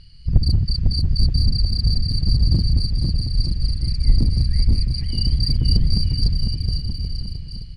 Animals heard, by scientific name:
Gryllus campestris